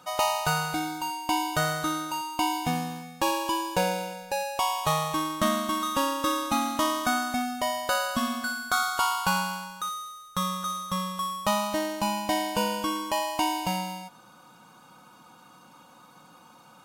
Centaur Forest
Randomly generated melody.
game-design, soundtrack, video-game, 8-bit, retro